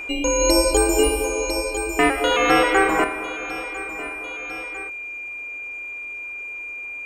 semiq fx 10
abstract, delay, digital, effect, efx, electric, electronic, future, fx, glitch, lo-fi, noise, sci-fi, sfx, sound, sound-design, sound-effect, soundeffect, strange, weird